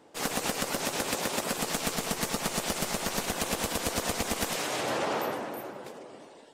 Authentic M60 Firing
This is a real M60 machine gun being fired.
Fire, Gun, Gunshot, Machine, Shot